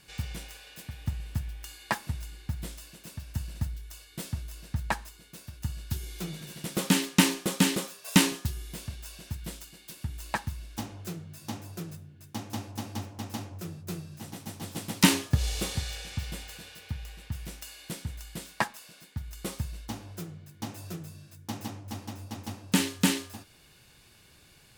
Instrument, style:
drum kit, afrocuban